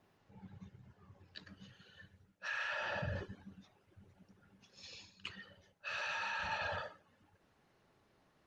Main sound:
sigh